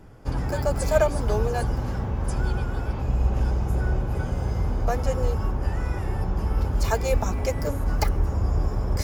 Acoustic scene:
car